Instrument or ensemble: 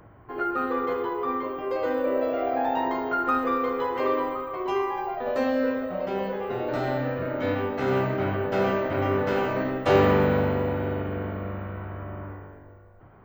solo piano